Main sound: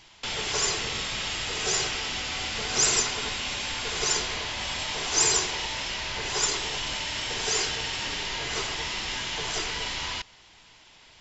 slide rail